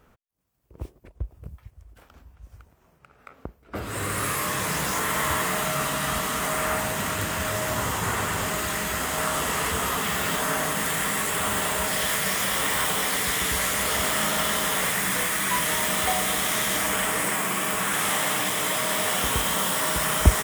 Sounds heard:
phone ringing, vacuum cleaner